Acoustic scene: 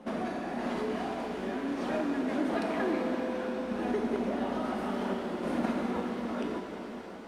restaurant